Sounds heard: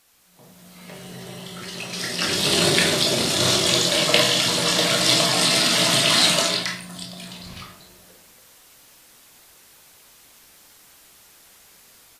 sink (filling or washing), water tap and faucet, domestic sounds and home sounds